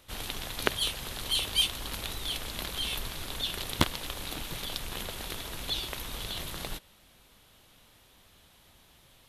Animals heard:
Hawaii Amakihi